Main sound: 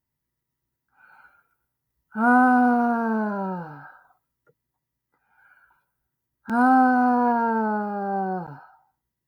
sigh